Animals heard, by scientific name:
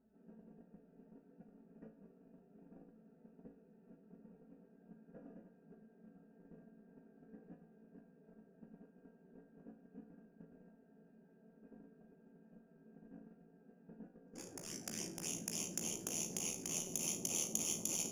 Chorthippus mollis